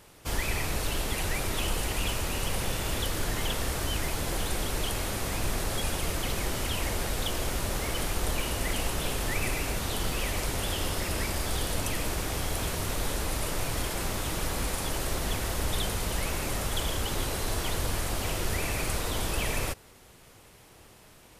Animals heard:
Black-headed Grosbeak